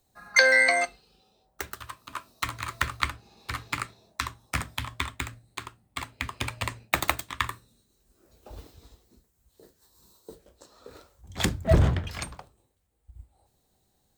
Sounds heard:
door open close, footsteps, keyboard typing, phone ringing